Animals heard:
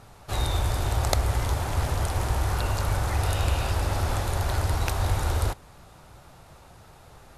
Red-winged Blackbird